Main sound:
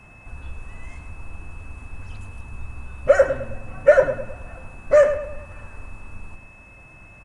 dog bark